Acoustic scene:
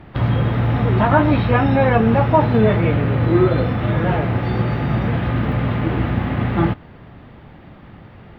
subway